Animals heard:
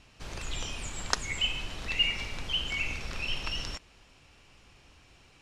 American Robin, Black-throated Green Warbler, Blackburnian Warbler